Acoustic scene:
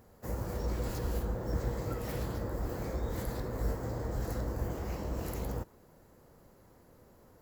residential area